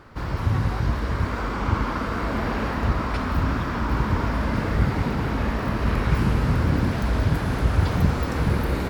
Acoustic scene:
street